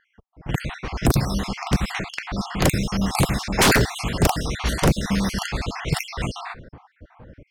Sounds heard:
tap